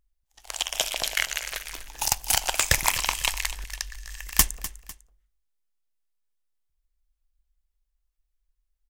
Bone crushneck twist
Bone crush sound made of crushing a green pepper in a Neumann mic into a Mac.
bone, break, crush, neck, twist